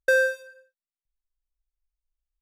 Hum 01 high short 2015-06-21
a user interface sound for a game
videogam, drone, game, hum, user-interface, click, humming